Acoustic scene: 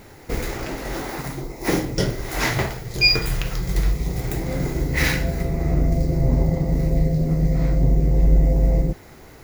elevator